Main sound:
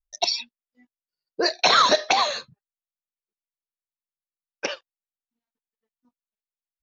cough